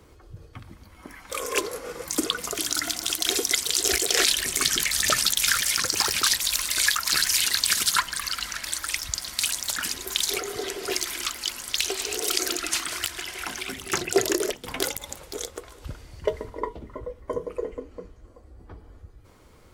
Person cleaning his hands in a bathroom.
hands, water